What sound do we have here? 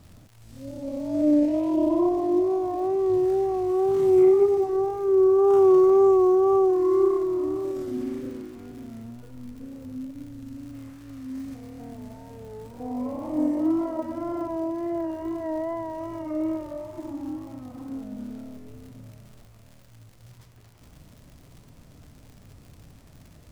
Boris Extended Moan
Our Alaskan Malamute puppy, Boris, recorded inside with a Zoom H2. He is apt to moan in the morning when my wife leaves.